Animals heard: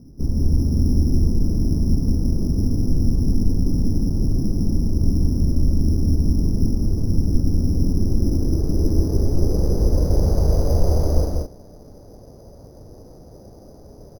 Black-throated Green Warbler, Ovenbird